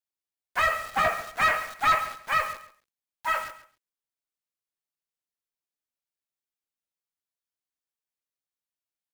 Sound of a Cocker-Spaniel Dog barking. Recorded using a Zoom H4N
bark, barking, breed, cocker-spaniel, pet